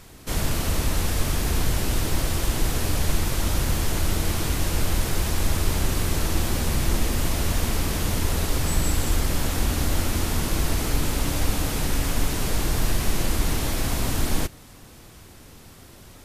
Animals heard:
Golden-crowned Kinglet